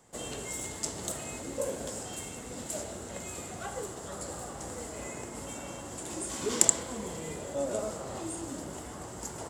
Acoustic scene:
subway station